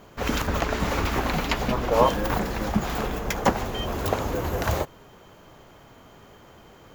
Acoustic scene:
bus